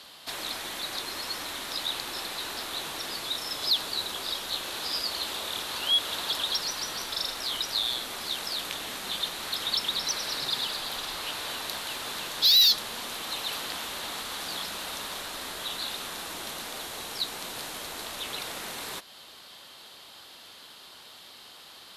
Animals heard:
Eurasian Skylark, Hawaii Amakihi